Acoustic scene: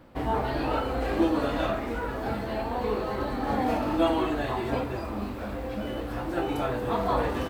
cafe